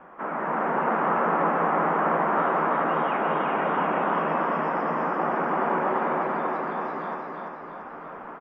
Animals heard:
Black-throated Blue Warbler, Ovenbird, Veery